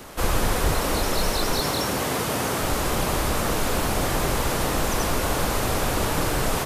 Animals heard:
MacGillivray's Warbler